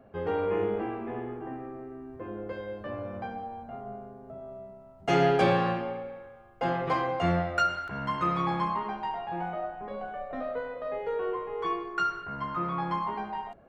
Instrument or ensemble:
solo piano